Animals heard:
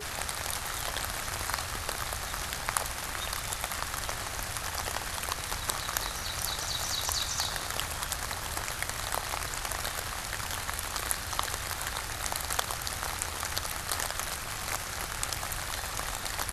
Ovenbird